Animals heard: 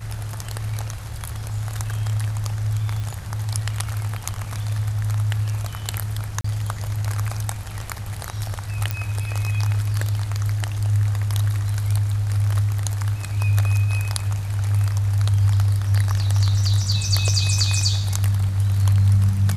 Gray Catbird, Ovenbird, Tufted Titmouse